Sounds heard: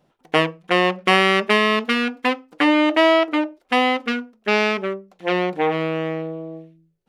wind instrument and woodwind instrument, musical instrument, music